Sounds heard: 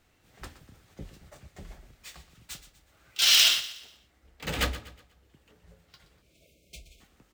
footsteps, window open close